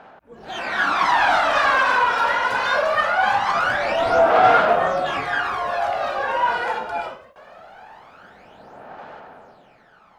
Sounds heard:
laughter, human voice